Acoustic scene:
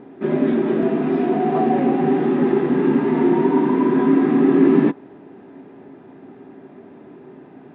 subway